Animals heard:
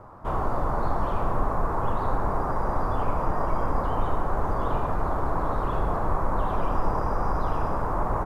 Dark-eyed Junco, Ovenbird, Red-eyed Vireo, Wood Thrush